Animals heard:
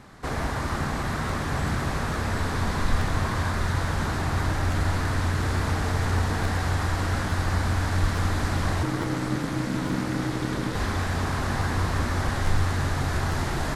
Swamp Sparrow